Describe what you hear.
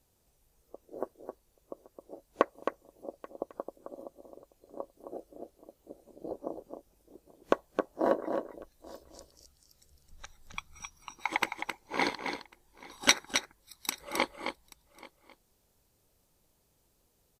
rock friction
It is the sound of a ceramic plate and a ceramic plant pot against a stone floor. Useful to simulate moving rocks sound.